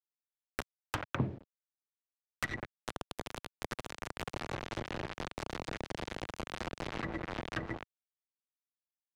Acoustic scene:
kitchen